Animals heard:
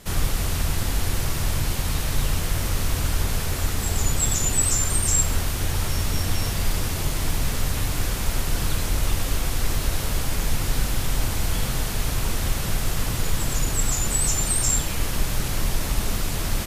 Black-throated Green Warbler, Blackburnian Warbler